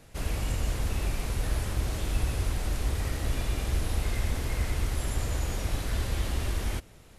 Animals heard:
American Robin, Black-capped Chickadee, White-breasted Nuthatch